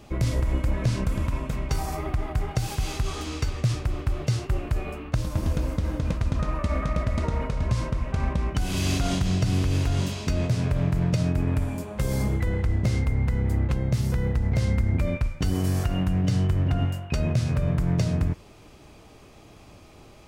Music for dark moments
Music I made in GarageBand for a thing called Victors Crypt!
This piece of music can be used as an intro, outro or whenever you wanna enhance something dark and eerie.
I believe it would fit anything creepy, scary, haunted. fantasy, horror, terrifying, dystopia or whatever comes to mind.
Cinematic, Eerie, Fantasy, Frightening, Ghost, Haunted, Scared, Scary, Sci-Fi, Sinister, Spooky, Zombie